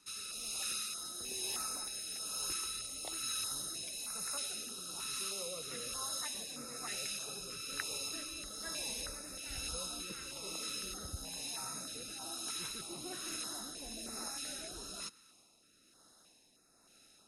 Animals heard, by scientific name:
Macrosemia kareisana